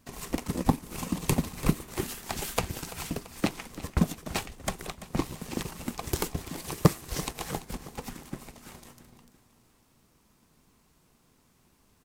Fumbling with a Box
The sound of trying to open a box without succeeding.
Recorded using Audacity on a Mac with a Blue Yeti microphone.